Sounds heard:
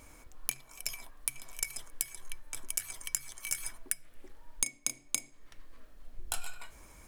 dishes and pots and pans, liquid, domestic sounds and home sounds